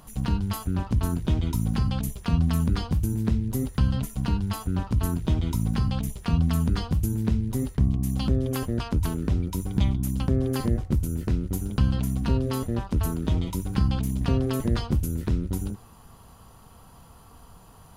Game background Music loop short
This Audio track was created with Apple Garageband back in 2013.
It was part of a game I made for my bachelors thesis.
This was the loop music loop while playing the game.
action, ambient, background, base, bass, comic, funk, funky, funny, game, guitar, music, perceussion, positive, strings, synth, theme